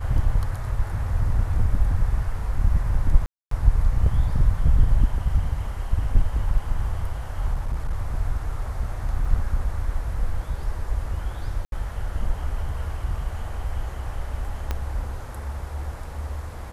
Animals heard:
Northern Cardinal